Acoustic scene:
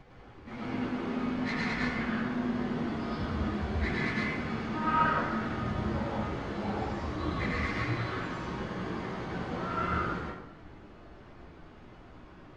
park